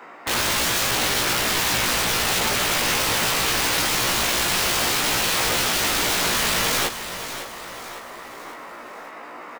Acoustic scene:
street